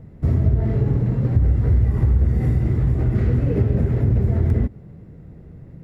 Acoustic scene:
crowded indoor